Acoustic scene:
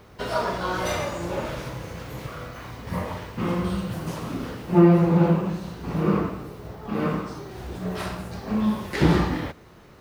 cafe